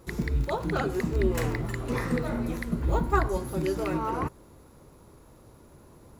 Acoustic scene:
restaurant